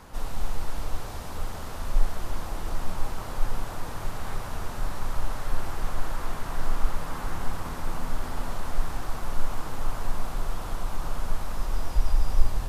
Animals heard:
Yellow-rumped Warbler